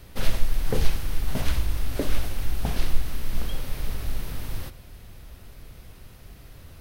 Door Steps 1
A person unlock, open a door and step inside
corridor, door, key, lock, steps